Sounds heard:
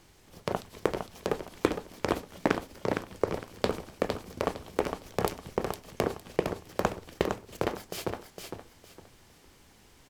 run